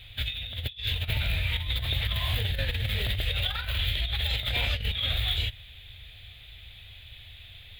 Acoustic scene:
crowded indoor